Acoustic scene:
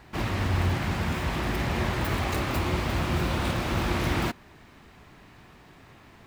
street